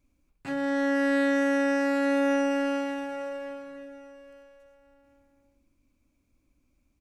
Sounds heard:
bowed string instrument, musical instrument, music